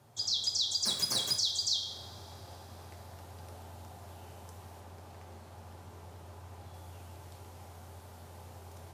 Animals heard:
Blue-headed Vireo, Ovenbird